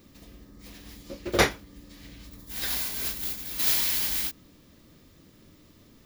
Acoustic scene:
kitchen